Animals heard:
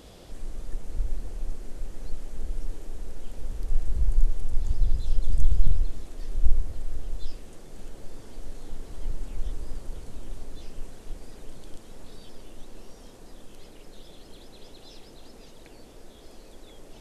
Eurasian Skylark, Hawaii Amakihi